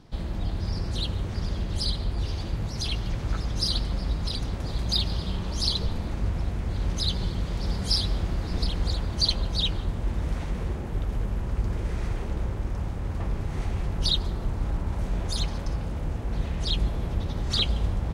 ambience - Moscow city birds in wintertime
field-recording, Russia, Moscow, ambience